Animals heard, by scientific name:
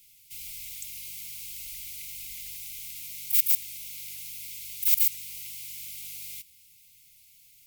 Ephippigerida areolaria